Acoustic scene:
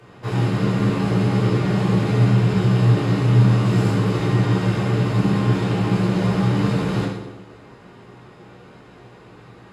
elevator